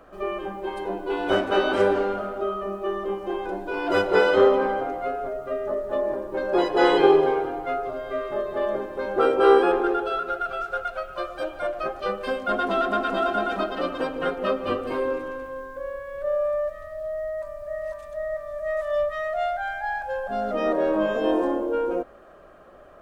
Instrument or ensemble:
wind octet